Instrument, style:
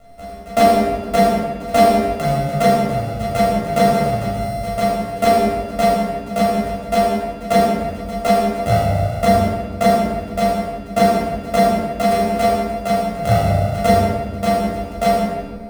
drum kit, neworleans